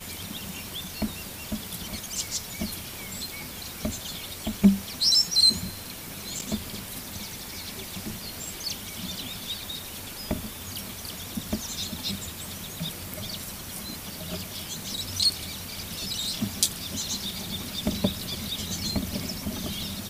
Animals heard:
Meyer's Parrot